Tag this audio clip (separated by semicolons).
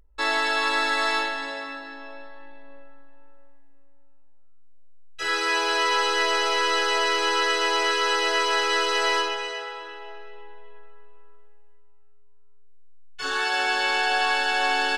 Cathedral; Church; Organ; slow